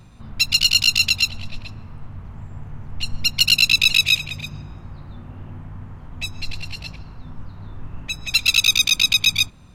Masked Lapwing #1
Two adult Masked Lapwings protecting their chick hidden in the grass. Recorded on a Marantz PMD 661, 25 August 2021, with a Rode NT4.